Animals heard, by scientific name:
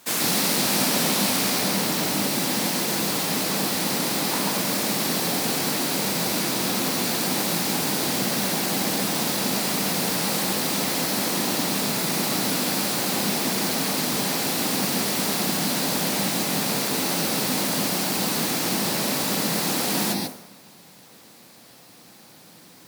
Chorthippus biguttulus